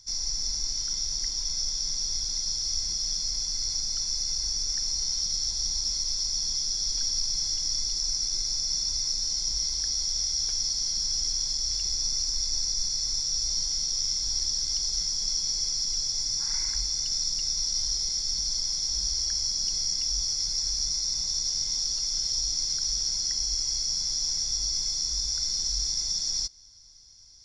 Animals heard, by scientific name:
Boana albopunctata